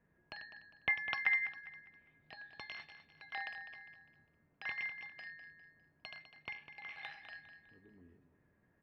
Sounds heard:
chink and clink, glass